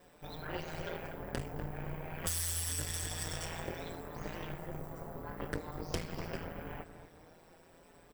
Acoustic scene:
park